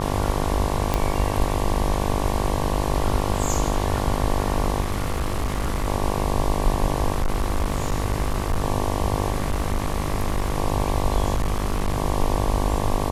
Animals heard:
American Crow, American Robin, Wood Thrush